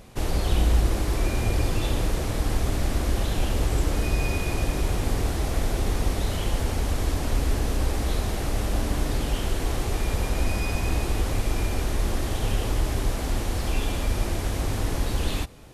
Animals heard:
Blue Jay, Red-eyed Vireo